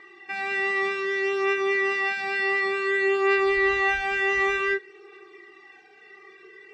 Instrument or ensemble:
cello